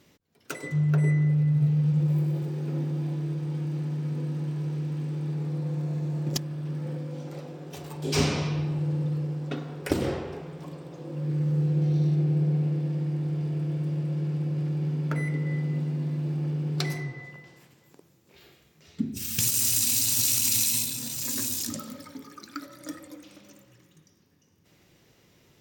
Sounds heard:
microwave, running water, window open close